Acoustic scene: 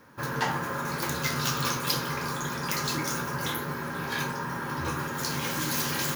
restroom